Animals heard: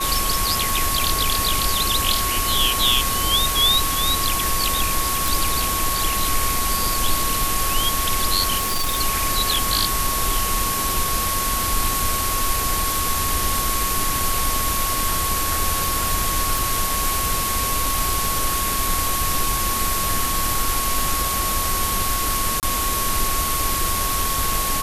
Eurasian Skylark